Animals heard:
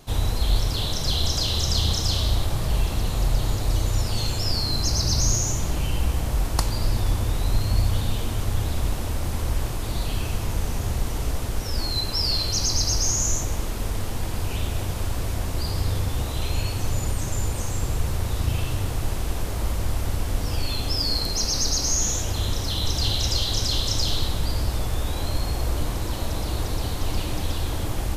Black-throated Blue Warbler, Blackburnian Warbler, Eastern Wood pewee, Ovenbird, Red-eyed Vireo